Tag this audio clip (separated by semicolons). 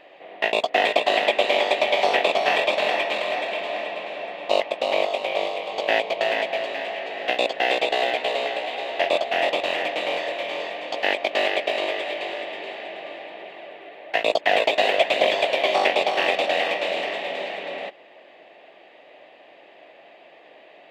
Psytrance; Serum; Stem